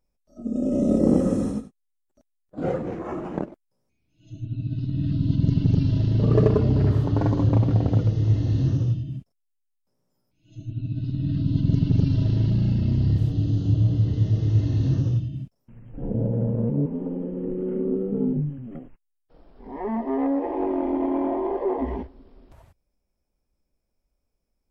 T-Rex Calls
T-rex growling, huffing, bellowing, and roaring.
I had to cover myself in Spinosaurus pee to get this. :b
animal, animals, dino, dinosaur, dinosaurs, growl, growling, prehistoric, rex, roar, roaring, T-rex, tyrannosaur, tyrannosaurus